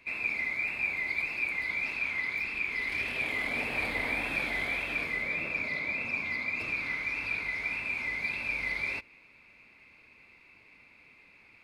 In the summer there is always a lot of traffic in these scottish villages. The equipment I used was the Sony HiMD MiniDisc Recorder MZ-NH 1 in the PCM mode and the Soundman OKM II with the A 3 Adapter. Give me nature anyday!:)